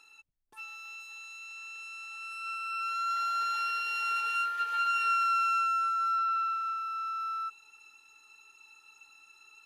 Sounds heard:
wind instrument and woodwind instrument, musical instrument, music